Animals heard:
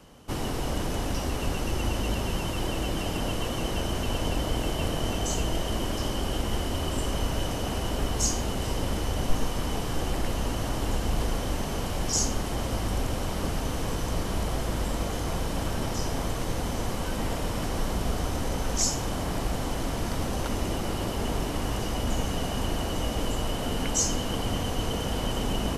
Rufous-capped Warbler